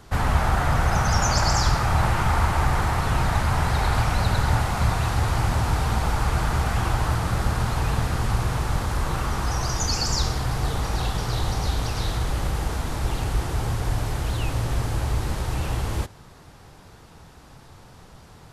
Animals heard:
Chestnut-sided Warbler, Common Yellowthroat, Ovenbird, Red-eyed Vireo